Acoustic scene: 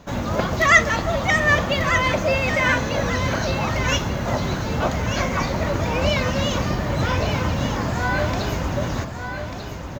park